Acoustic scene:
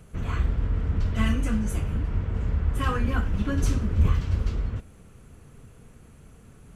bus